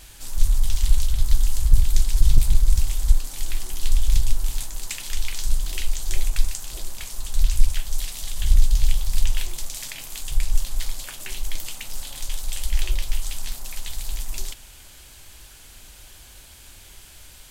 Water Falling into Gutter 2
Recorded with Zoom H6 in a suburban neighborhood.